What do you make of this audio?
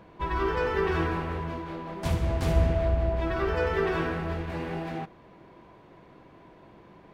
Epic SoundtrackChase
This music clip can best be used as an action movie or gaming sequence. Very dramatic and intense. Was made with Music Maker Jam.